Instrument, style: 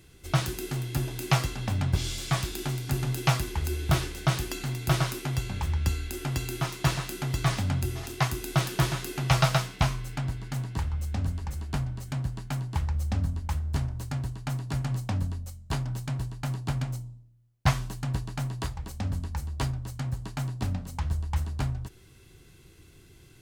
drum kit, latin